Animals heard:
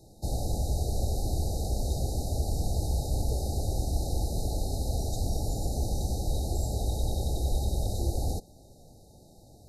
Common Grackle